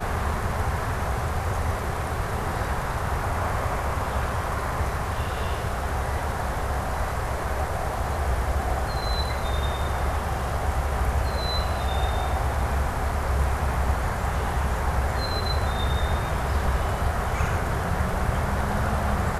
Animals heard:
Black-capped Chickadee